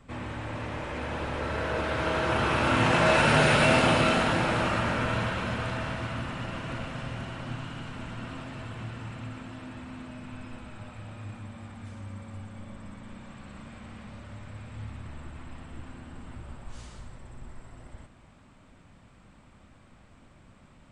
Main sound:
truck